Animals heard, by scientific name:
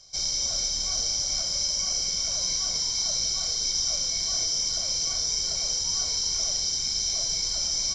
Physalaemus cuvieri